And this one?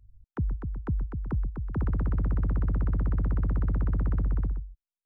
Bassy JINGLE 2 mark
A very sub-bassy clip - suitable as an "audio-Mark", part of jingle, electro drum-fill, etc.